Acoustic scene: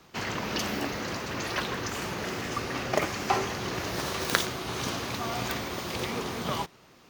residential area